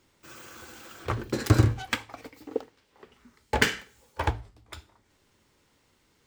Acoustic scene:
kitchen